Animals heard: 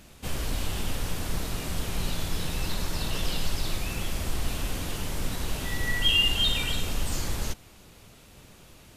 Hermit Thrush, Ovenbird, Red-eyed Vireo, Scarlet Tanager, Winter Wren